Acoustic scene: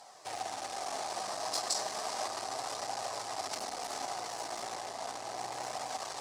bus